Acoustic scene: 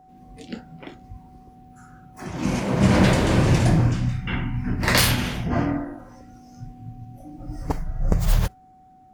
elevator